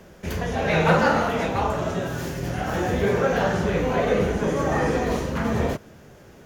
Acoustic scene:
crowded indoor